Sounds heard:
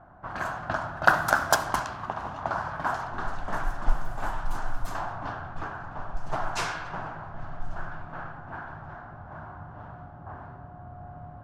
run